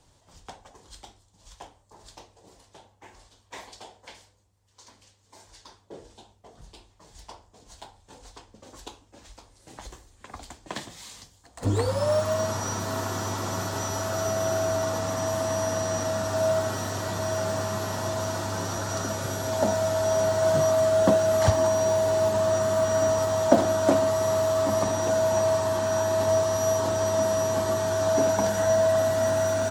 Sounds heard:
footsteps, vacuum cleaner